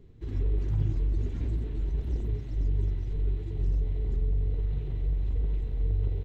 Combination of two sound files, both created by generating a feedback
loop with my mixer and a Boss digital delay stompbox. The two files
were recorded in my studio with a SM57 and a minidisk. One file is
pitched down, the other is pitched down and processed, using DFX
Geometer. The result is a low hum with some hiss on top of it and in
the background there are some shuffling and more grainy sounds.
rumble, low, hum, drone